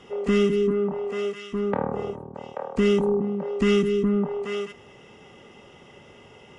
Back Tracking(No Drums)
Me forgetting something and backtracking my steps